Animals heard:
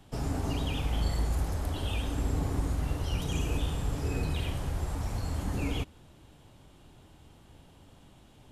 Gray Catbird, Red-eyed Vireo